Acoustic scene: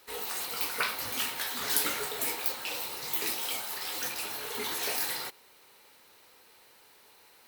restroom